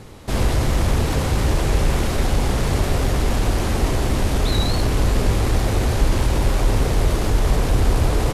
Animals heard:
Eastern Wood-Pewee